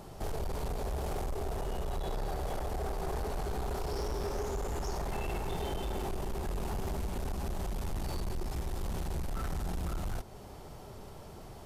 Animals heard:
American Crow, Hermit Thrush, Northern Parula